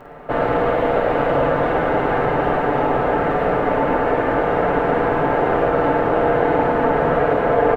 skyline distant highway far haze from campground night3 +freight train pass by with horn toots at beginning
campground, distant, far, from, haze, highway, night, skyline